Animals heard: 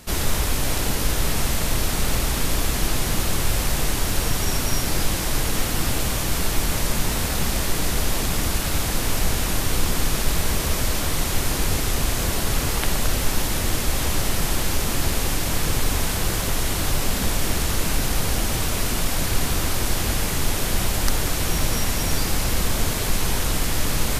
Black-throated Green Warbler